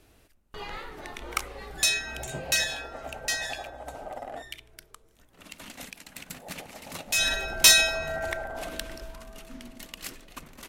SonicPostcard GEMSEtoy Prokop1 - 16:05:14 09.22
Switzerland, Sonic, Postcard, TCR